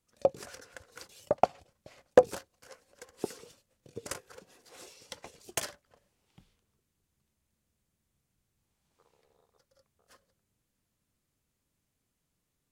This is a recording of disposable paper coffee cups and lids. Pushing, dropping, and moving them around the table.